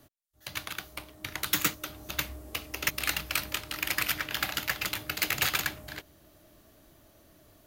keyboard Typing
Recorded audio of me, typing on a keyboard. And edit the audio in Audacity . Well kinda.
Typing, computer, Keyboard